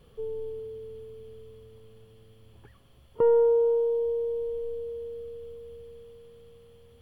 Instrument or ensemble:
electric guitar